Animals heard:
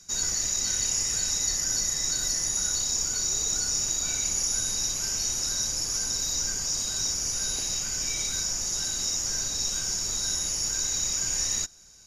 Amazonian Motmot, Amazonian Trogon, Goeldi's Antbird, Spot-winged Antshrike